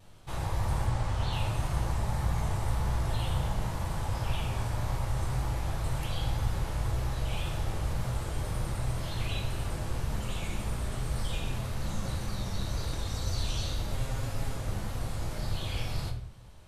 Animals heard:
Ovenbird, Red-eyed Vireo